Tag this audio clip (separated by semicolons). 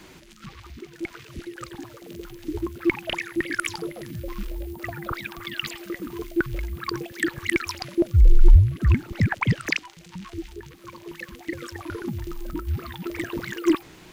effect; digital; efx; water; ambient; spectral; fx; sphere; noise